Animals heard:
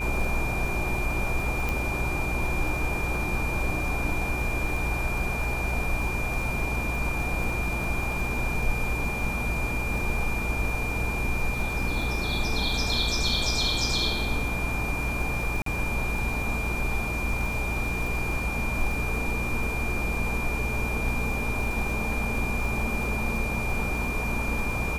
Ovenbird